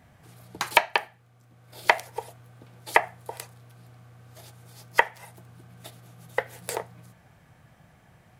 Chopping Salad Knife
recorded on a Sony PCM D50